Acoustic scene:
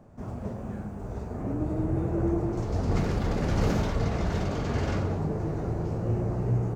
bus